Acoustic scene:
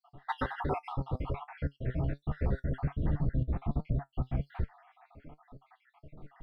car